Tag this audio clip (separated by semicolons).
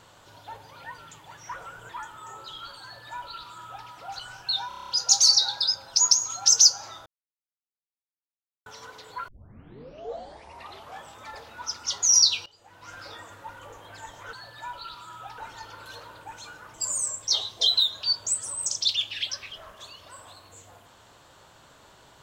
rural; barkings; nature; countryside; ambiance; field-recording; village; farm; autumn; birds